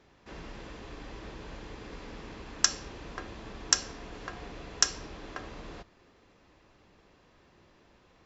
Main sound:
valve